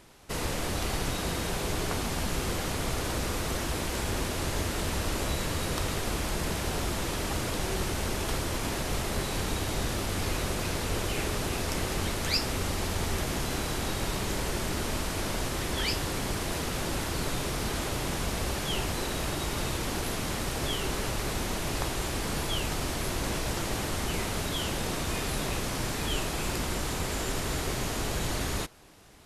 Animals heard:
Azara's Spinetail